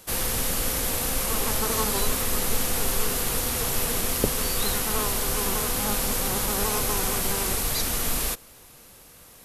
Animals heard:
Hawaii Amakihi